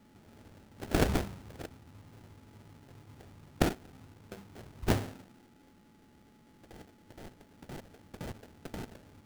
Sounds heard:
cutlery dishes, microwave